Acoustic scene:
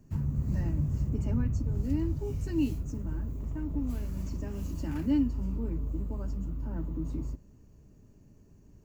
car